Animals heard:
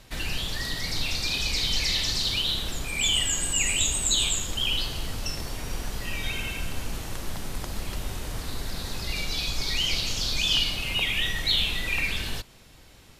Black-and-white Warbler, Ovenbird, Rose-breasted Grosbeak, Scarlet Tanager, Wood Thrush